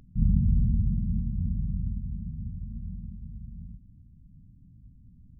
The sound of being submerged. Automated test oscillator with reverb added.
Bass, Bomb, Dive, Submerge, Underwater, Water